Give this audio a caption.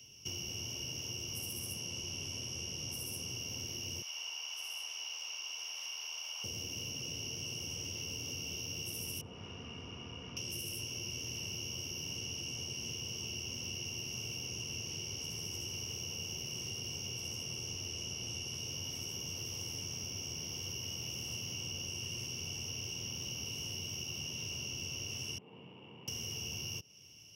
The sound of a suburban summer night in Cincinnati, Ohio where you can hear crickets (rather loud) with some faint hum of traffic off in the distance.
ADPP, ambience, cityscape, crickets, dark, evening, field, general-noise, night, recording, suburbs, summer